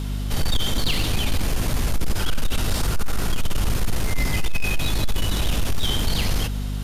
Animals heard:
Hermit Thrush, Red-eyed Vireo